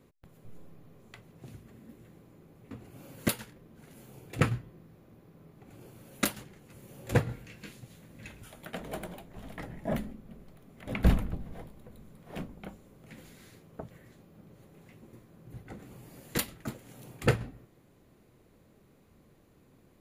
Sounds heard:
wardrobe drawer open close, window open close